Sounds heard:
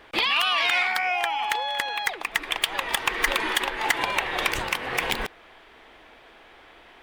cheering, clapping, human group actions, hands